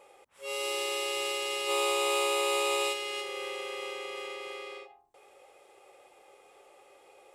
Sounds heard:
harmonica, musical instrument, music